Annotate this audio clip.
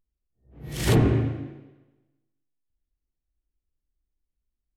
SFX Thrilling Build-Up 3 (Made at Paradise AIR)
I recorded a lot of sounds in the area, and edited them into a series of thrilling sound effects.